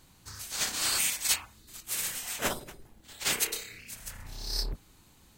Machine Glitches
Recorded as part of my mus152 class with my friends Andrew and Kevin. On a zoom h6 an sm57, an at2020 and a lousy amp.
abstract, alien, altered, digital, electric, electronic, freaky, future, garcia, glitch, mus152, noise, processed, sac, sci-fi, sfx, sound-design, sounddesign, soundeffect, strange, weird